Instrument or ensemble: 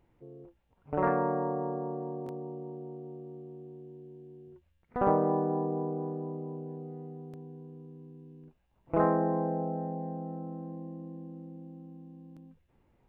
electric guitar